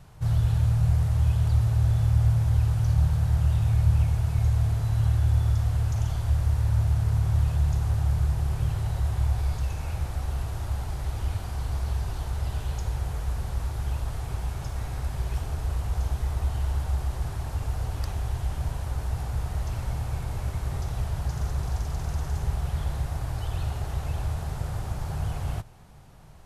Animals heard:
Red-eyed Vireo, unidentified bird